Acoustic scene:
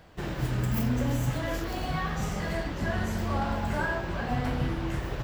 cafe